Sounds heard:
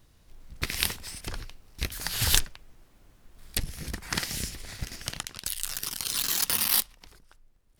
tearing